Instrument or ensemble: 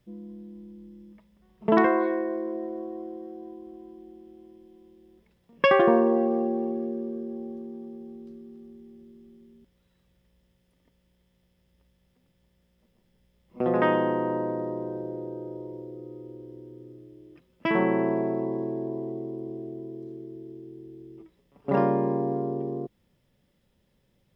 electric guitar